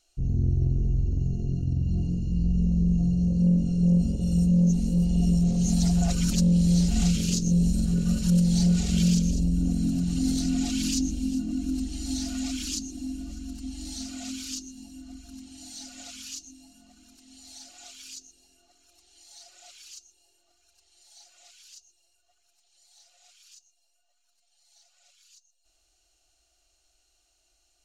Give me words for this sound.
A very dark and brooding multi-sampled synth pad. Evolving and spacey. Each file is named with the root note you should use in a sampler.
dark, multi-sample, ambient, synth, multisample, granular